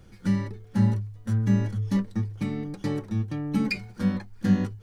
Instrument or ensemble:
acoustic guitar